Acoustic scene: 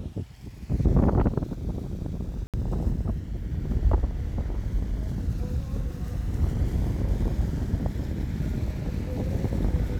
park